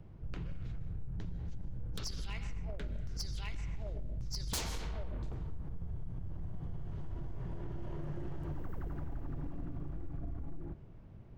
MAZZOTTA Pauline 2020 2021 Hangar
I used the same sound of elevator but changed the height and level, I really wanted to put forward the mechanical noise it makes. The alarm is a tone generated on Audacity and repeated with a fade in and fade out. I put a brownian noise for the background, the mechanical sound we hear is me, closing my shutters. I change the speed and the bass and add some reverb.
The voice we hear after the mechanical noise is a record of my bluetooth headphones, it is used as an error message.
We also hear the sound of a spaceship approching,I create this on a stereo channel so we can get the impression that the spaceship is going by the character. It also shoot laser beams which are made out of a generate sound with change of speed and vocoder.